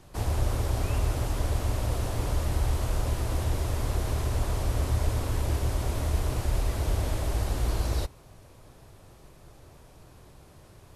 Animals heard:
Common Yellowthroat